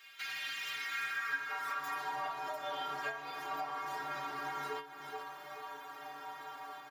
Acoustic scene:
subway